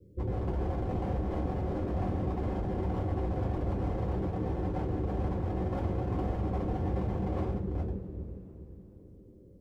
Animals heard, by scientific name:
Eumodicogryllus bordigalensis